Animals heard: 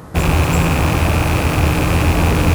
Black-capped Chickadee